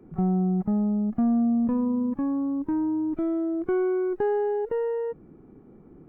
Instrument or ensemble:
electric guitar